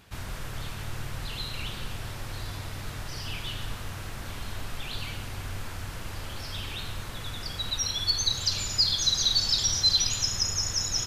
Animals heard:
Ovenbird, Red-eyed Vireo, Winter Wren